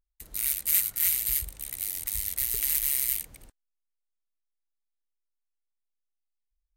WIND-UP TOY 01
wind up a wind up toy. Zoom H1 recorder
toy, wind-up